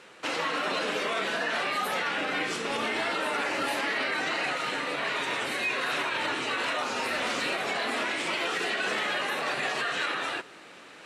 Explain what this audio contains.
01.10.10:18.00-18.30. the Sweetness exhibition vernissage in Arsenal Gallery on Old Market Square in Poznan/Poland.